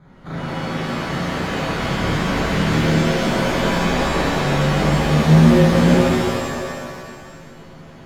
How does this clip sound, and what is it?
This is a BMW 320d (diesel 2000cc) vehicle. I start the engine, walk it a little, after i step to the gas a bit in neutral gear. Then i stop the motor.